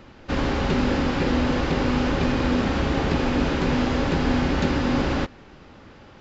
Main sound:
slide rail